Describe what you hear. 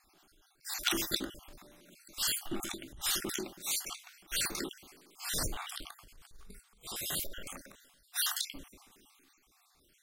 Squirting from a spray bottle a few times
wet, bottle, window-cleaner, stereo, liquid, squirt, spray, spraybottle